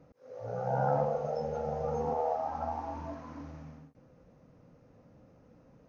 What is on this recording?
Truck on the street